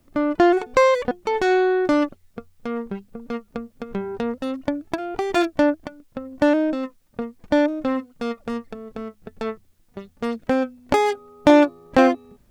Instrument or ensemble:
acoustic guitar